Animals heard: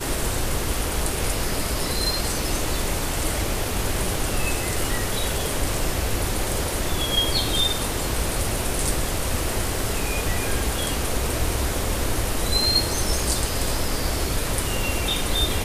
Hermit Thrush, Orange-crowned Warbler